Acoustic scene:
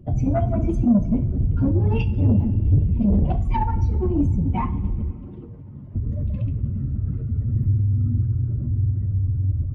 bus